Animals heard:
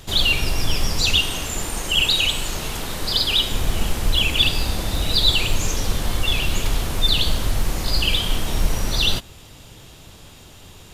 Black-capped Chickadee, Black-throated Blue Warbler, Black-throated Green Warbler, Blackburnian Warbler, Eastern Wood pewee, Red-eyed Vireo